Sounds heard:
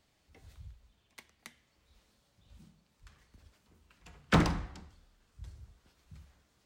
door open close, footsteps, light switch